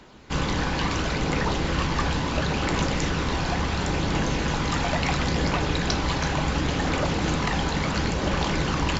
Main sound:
pump